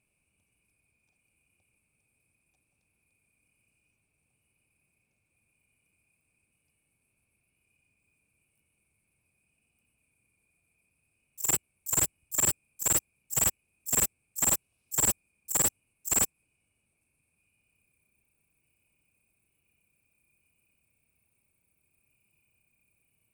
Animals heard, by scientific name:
Pholidoptera aptera